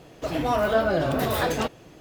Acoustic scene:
restaurant